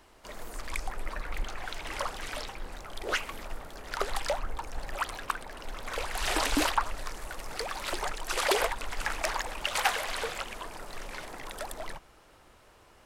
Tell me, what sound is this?
Gentle waves lapping against rocks on a lake in Eastern Washington.